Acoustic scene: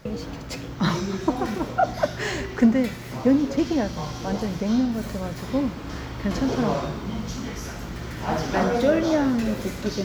crowded indoor